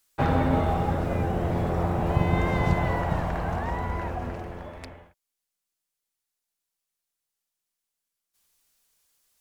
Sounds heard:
crowd, cheering, fireworks, human group actions, explosion